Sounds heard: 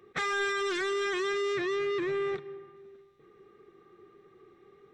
electric guitar, guitar, plucked string instrument, musical instrument, music